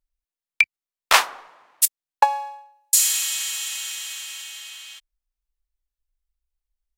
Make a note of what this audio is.
808 drum kit emulation
Analog, Drum, Kit